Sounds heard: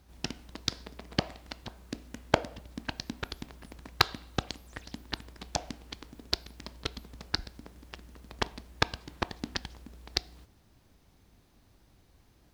hands